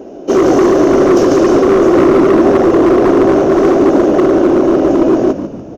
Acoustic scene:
subway station